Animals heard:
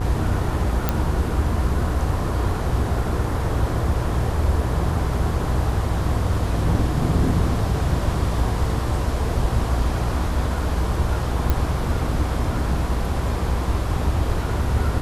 American Crow